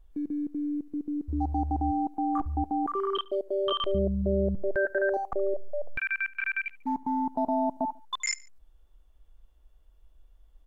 An Electribe EA1 playing some notes through a Nord Modular and other effects. Sort of a weird Morse code.
noise, synth, nord, digital, electribe, sound-design, modular, beep, glitch